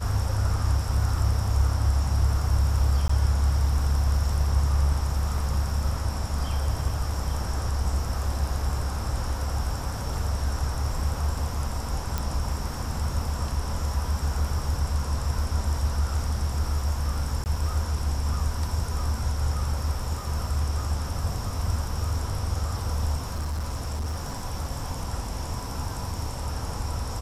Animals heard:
American Crow